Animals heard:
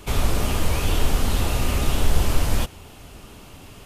Scarlet Tanager